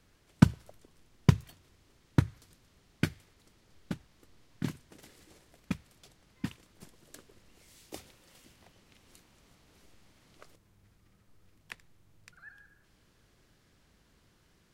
falling gumtree
Large White Gum being felled in australian bush. Recorded with H2Zoom.